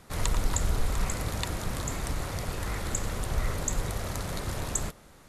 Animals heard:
Northern Cardinal